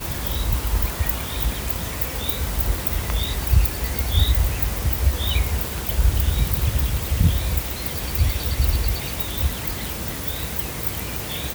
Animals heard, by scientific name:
Barbitistes fischeri